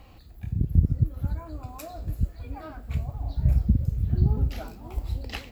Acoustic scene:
park